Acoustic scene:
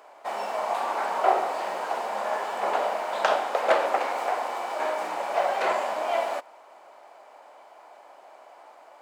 cafe